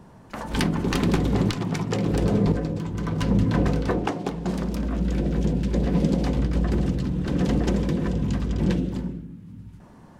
Sounds For Earthquakes - Wood and Deep Plastic
I'm shaking my floor-tom. Recorded with Edirol R-1 & Sennheiser ME66.
shaking, movement, wood, waggle, shaked, deep, suspense, plastic, collapsing, noise, rumble, rattle, stirred, collapse, moving, falling, tom, earth, rattling, earthquake, stutter